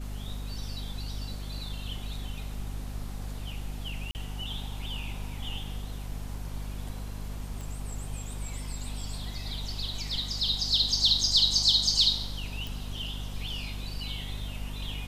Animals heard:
Black-and-white Warbler, Ovenbird, Scarlet Tanager, Veery